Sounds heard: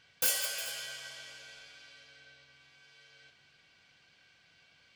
hi-hat, cymbal, percussion, musical instrument, music